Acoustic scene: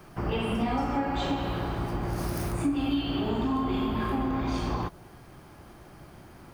subway station